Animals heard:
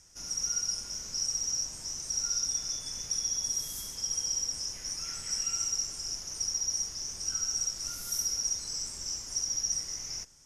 Amazonian Grosbeak, Buff-breasted Wren, Golden-crowned Spadebill, Plumbeous Antbird, White-throated Toucan, unidentified bird